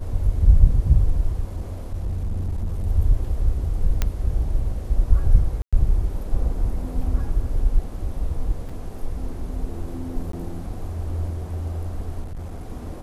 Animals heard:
Canada Goose